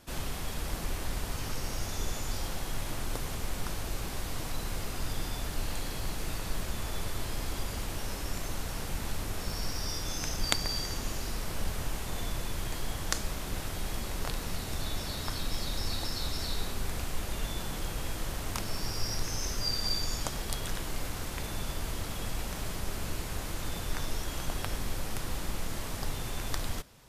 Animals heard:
Black-capped Chickadee, Black-throated Green Warbler, Brown Creeper, Northern Parula, Ovenbird, Winter Wren